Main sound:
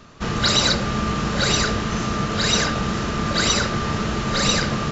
slide rail